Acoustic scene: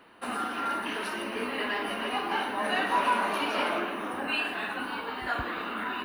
cafe